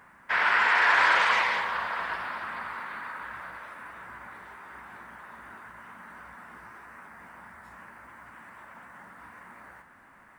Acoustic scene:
street